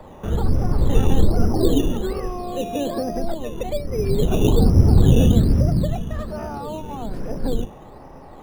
fireball excerpt
Recording of a coaster's final cycle. The fireball, recorded at the Okeechobee County Fair. Yup, My brother is definitely a ... You get the idea.
music, talk, winds, talking, velosity, speak, wind, speech, cough